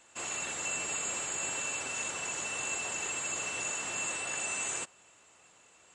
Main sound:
rain